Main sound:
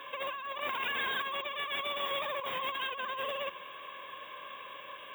mosquito